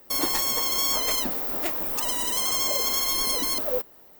Mosquito and Fly
the sounds of a mosquito and flies on the window
fly, cheep, squeak